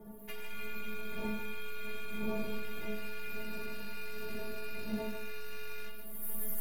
A battery power supply --> guitar pickups.